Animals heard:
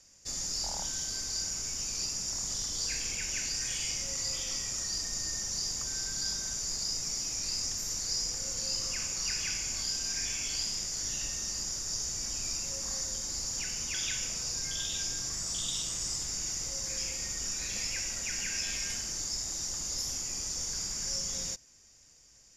Black-faced Antthrush, Buff-breasted Wren, Cinereous Tinamou, Little Tinamou, Ruddy Quail-Dove, unidentified bird